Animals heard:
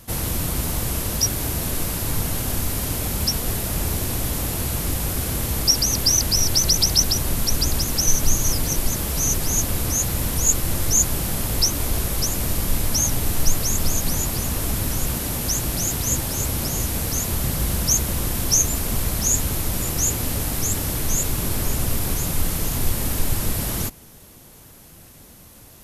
White-crowned Sparrow